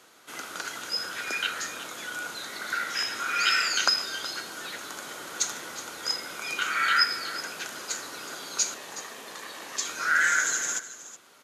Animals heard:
Apapane, Hawaii Amakihi, Omao, Red-billed Leiothrix